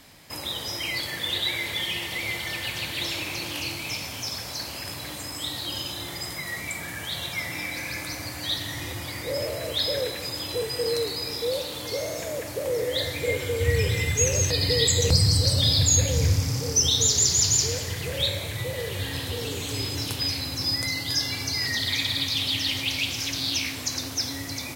forest after rain 210429 0075
Forest birds singing after rain in april.
ambient, nature, birdsong, bird, ambience, ambiance, spring